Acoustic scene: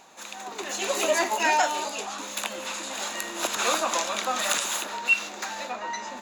crowded indoor